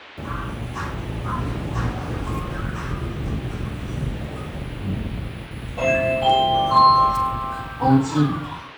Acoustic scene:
elevator